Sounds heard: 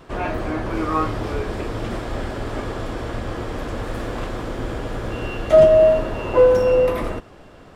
subway and metro and underground, rail transport, vehicle